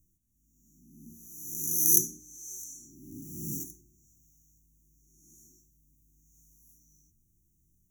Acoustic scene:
kitchen